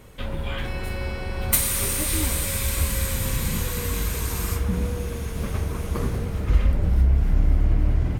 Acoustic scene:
bus